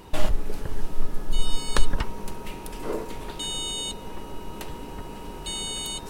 beep industrial machine
machine, mechanical, robot